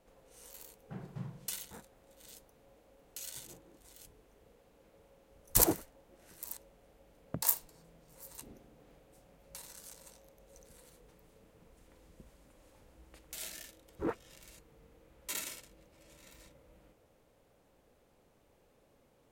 I repeatedly dropped a small chain on different surfaces.